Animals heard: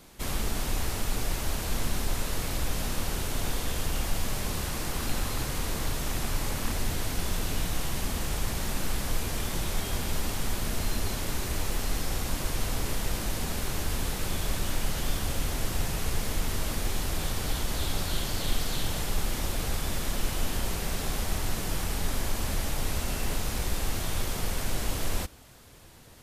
Ovenbird